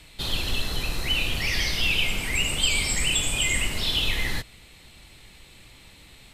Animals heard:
Black-and-white Warbler, Dark-eyed Junco, Red-eyed Vireo, Rose-breasted Grosbeak